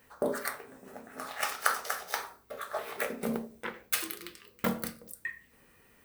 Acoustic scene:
restroom